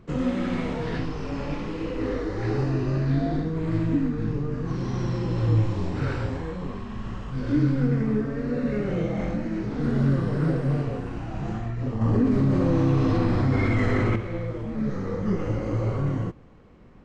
zombie ambient (fallen valkiria)
An ambient of a city filled with zombies. Created for my short film Fallen Valkiria.
Ambient, creepy, Halloween, hell, Horror, living-dead, Monsters, nightmare, scary, spooky, terrifying, Terror, thrill, Zombies